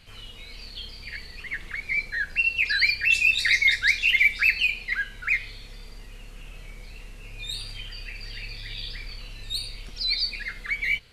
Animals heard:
Hawaii Creeper, Iiwi, Red-billed Leiothrix